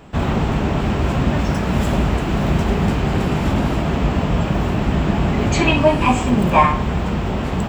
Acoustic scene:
subway